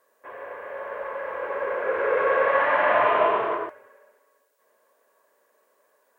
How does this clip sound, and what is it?
Reverse Dog
Reversed and paulstretched dog bark
bark, horror, dog, paulstretch, scary, reverse, barking